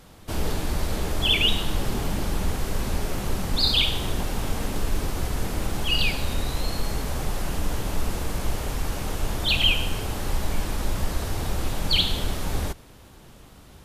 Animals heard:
Blue-headed Vireo, Eastern Wood pewee, Ovenbird